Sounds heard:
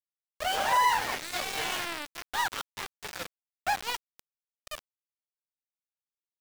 crowd, cheering, human group actions